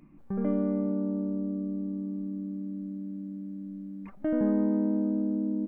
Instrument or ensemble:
electric guitar